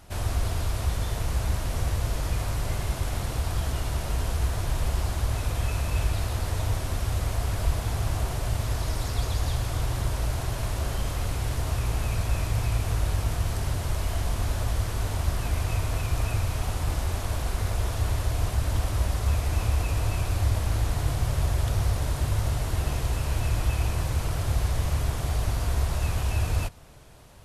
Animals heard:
Chestnut-sided Warbler, Tufted Titmouse